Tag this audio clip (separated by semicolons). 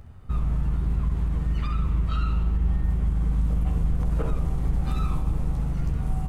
field-recording; harbour; ijmuiden; netherlands; seagulls; ships